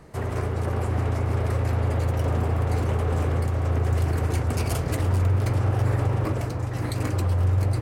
Panssarivaunut maastossa / Tanks on terrain, tracks creaking
Panssarivaunut kulkevat maastossa, telaketjut kitisevät.
Paikka/Place: Suomi / Finland
Aika/Date: 31.10.1984